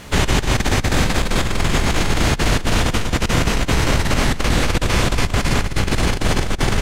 Noise Garden 12
1.This sample is part of the "Noise Garden" sample pack. 2 minutes of pure ambient droning noisescape. Horror noise.
drone, effect, noise, reaktor, soundscape